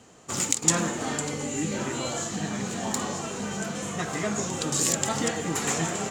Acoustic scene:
cafe